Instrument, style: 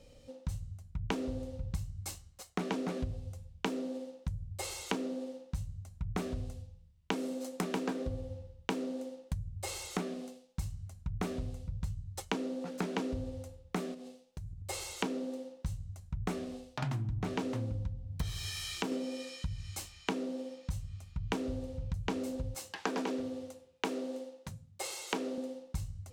drum kit, funk